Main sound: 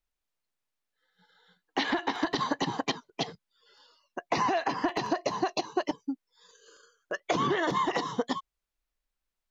cough